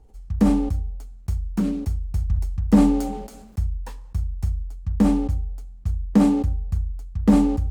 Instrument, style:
drum kit, rock